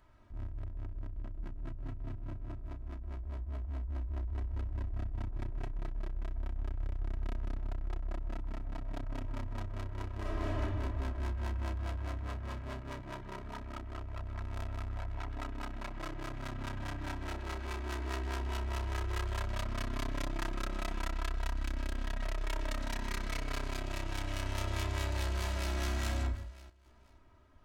I made the heavy bass drone sounds (1-10) in one session. took me a while to tweak them. I used Serum as my main synth and a bunch of effects like distortion chorus and many more.